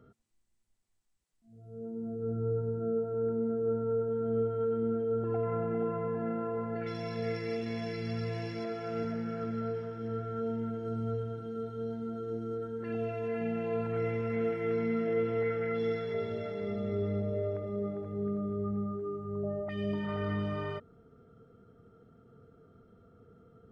relaxation music #12
Relaxation Music for multiple purposes created by using a synthesizer and recorded with Magix studio.
Like it?
atmosphere, electro, music, noise, processed, relaxation, synth